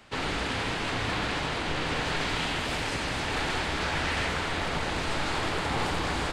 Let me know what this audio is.
cars on wet street stereo
Noise of cars on the street after rain. M-m-m... no... small rain is falling.
Recorded: 2012-10-19 09 pm.
XY-stereo variant.
Omsk, Russia, West-Siberia, cars, city, door, noise, rain, street, wet-door, wet-street